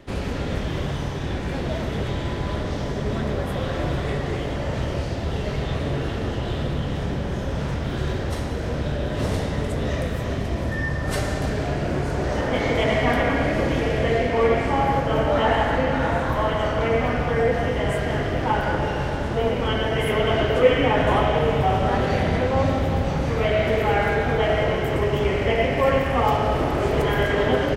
Ambient sounds recorded in the main waiting area of the Milwaukee Amtrak station, July 25 2009. Contains two announcements made over the PA system. Recorded using a Zoom H2.